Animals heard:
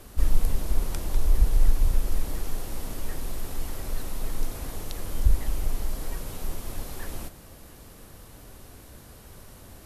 Erckel's Francolin